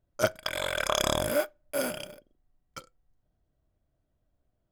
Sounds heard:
burping and eructation